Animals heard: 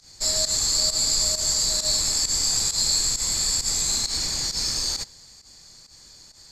Tawny-bellied Screech-Owl